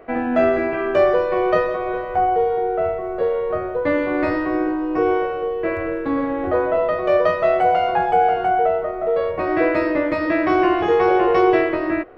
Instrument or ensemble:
solo piano